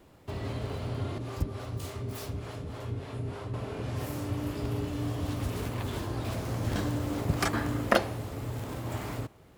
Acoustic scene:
restaurant